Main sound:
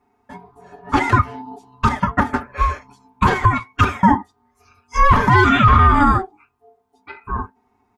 cough